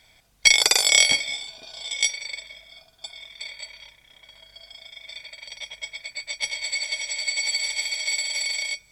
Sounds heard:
coin (dropping), domestic sounds and home sounds